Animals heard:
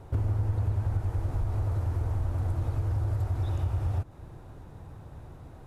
Red-winged Blackbird